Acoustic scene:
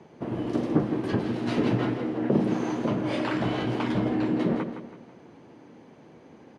cafe